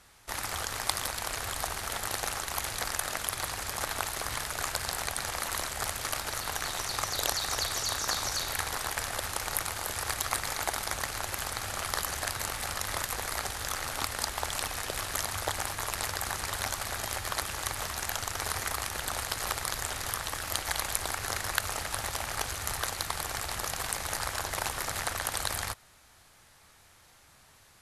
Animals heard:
Ovenbird